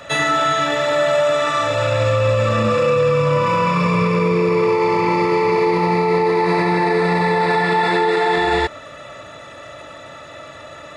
Colder Light
Recorded from the Synthesizer Behringer DeepMind 6
intro, pad, synthesizer